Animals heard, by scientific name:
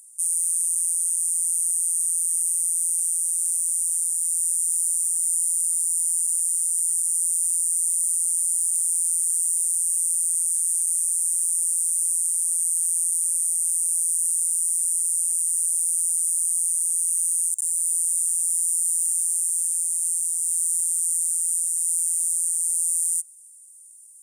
Diceroprocta eugraphica